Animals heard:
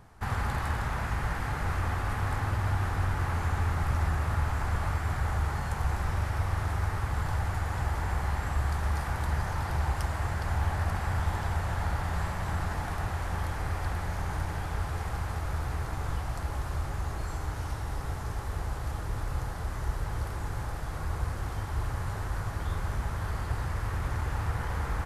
unidentified bird